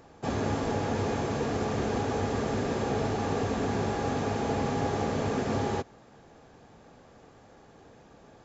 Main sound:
fan